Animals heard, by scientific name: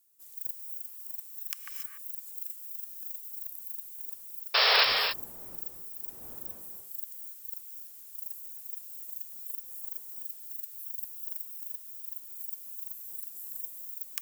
Platycleis albopunctata